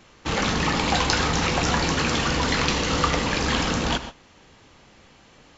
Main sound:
pump